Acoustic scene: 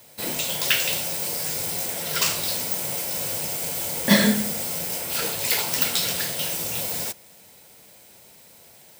restroom